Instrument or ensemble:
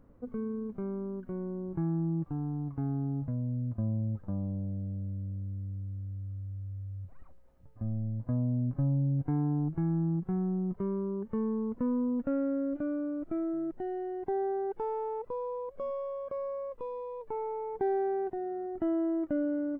electric guitar